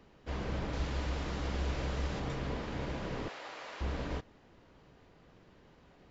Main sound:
fan